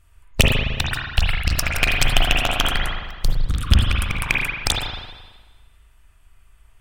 Floppy Jelly Goo Sounds.
dungeonsanddragons, slime, goo, slop, rpg, podcast, storytelling, fantasy, monster, dungeons, dnd, jelly, floppy, dragons, mush, gross